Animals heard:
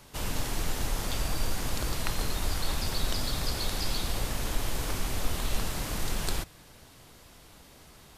Black-throated Green Warbler, Ovenbird, Red-eyed Vireo